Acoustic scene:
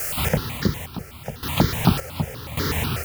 kitchen